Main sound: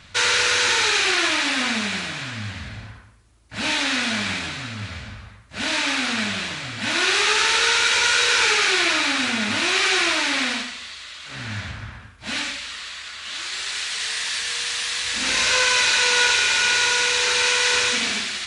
power drill